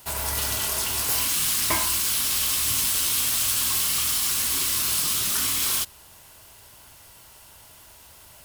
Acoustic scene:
restroom